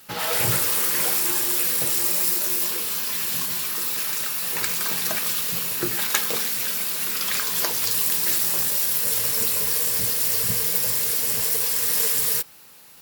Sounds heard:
running water, toilet flushing